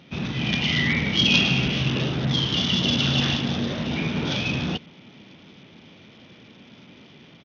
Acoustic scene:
park